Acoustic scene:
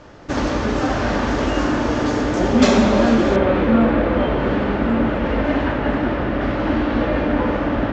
subway station